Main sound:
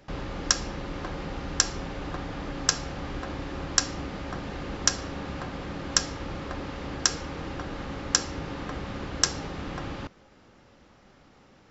valve